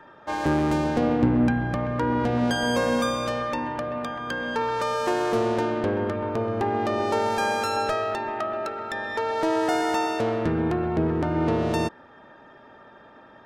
Drowning in Thin (Drone and Delay Synth)
I programed a patch on the Arturia Jupiter 8 Demo and made a improvisation out of it.
Transportation, Drive, Recording, Public, Free, Film, Rattle, Travel, Cinematic, Ambient, Ride, Trains, Pass, Movie, Drone, Road, Passing, Atmosphere, Highway